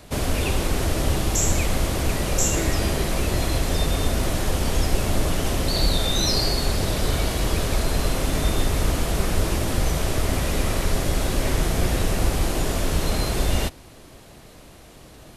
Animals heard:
Black-capped Chickadee, Eastern Wood-Pewee, Northern Cardinal